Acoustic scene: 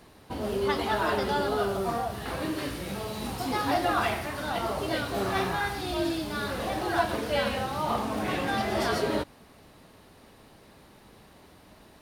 restaurant